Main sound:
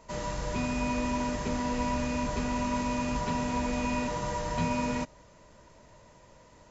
slide rail